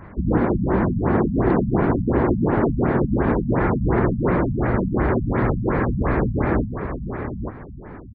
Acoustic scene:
street